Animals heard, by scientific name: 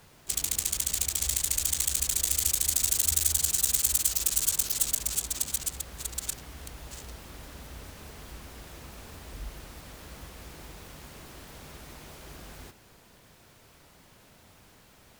Chorthippus acroleucus